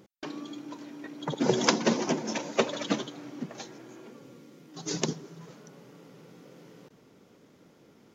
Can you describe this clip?
A copier copying paper.
Foley, Sound, Copier, Copying, Paper